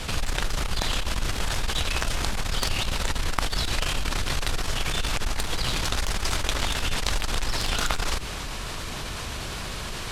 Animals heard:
American Crow, Red-eyed Vireo